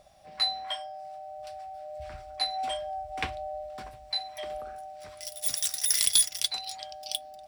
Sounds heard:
bell ringing, footsteps, keychain